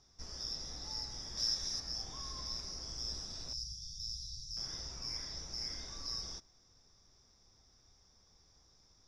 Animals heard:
Black-faced Antthrush, Gray Antbird, Piratic Flycatcher, Screaming Piha